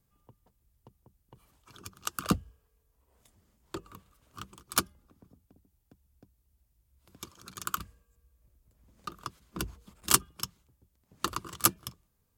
This ambient sound effect was recorded with high quality sound equipment and comes from a sound library called Audi A4 Allroad 2.0 TFSI which is pack of 155 high quality audio files with a total length of 213 minutes. In this library you'll find various engine sounds recorded onboard and from exterior perspectives, along with foley and other sound effects.